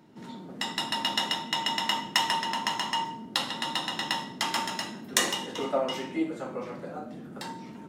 FX - golpes de cucharon en la pota 2
kitchen, beat, food